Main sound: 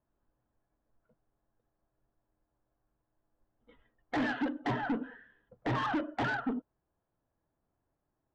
cough